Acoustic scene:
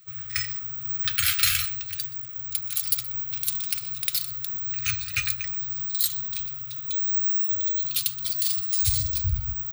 kitchen